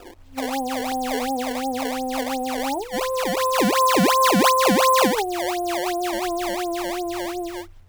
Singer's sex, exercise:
male, long tones